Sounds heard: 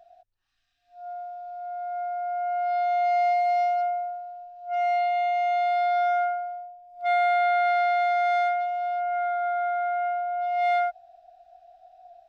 wind instrument and woodwind instrument, musical instrument, music